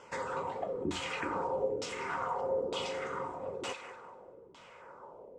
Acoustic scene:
restroom